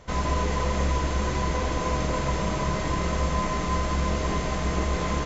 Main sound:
fan